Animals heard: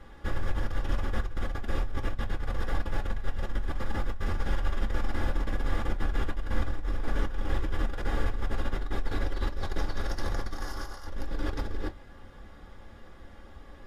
Ovenbird